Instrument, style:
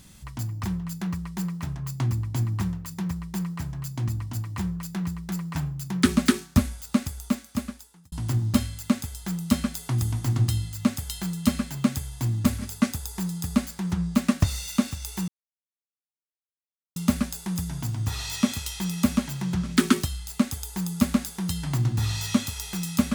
drum kit, latin